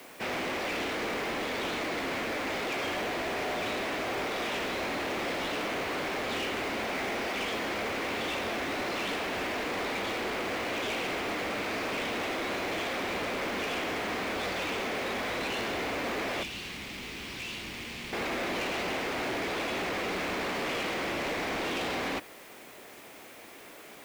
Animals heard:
Red-eyed Vireo